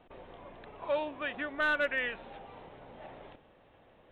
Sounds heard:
yell, shout, human voice